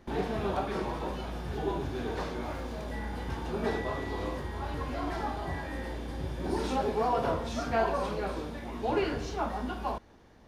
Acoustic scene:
cafe